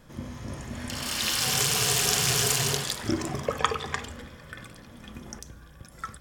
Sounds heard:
sink (filling or washing), domestic sounds and home sounds